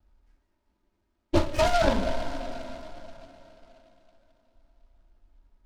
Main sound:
sneeze